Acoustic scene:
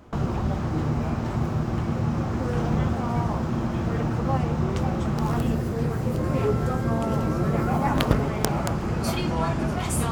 subway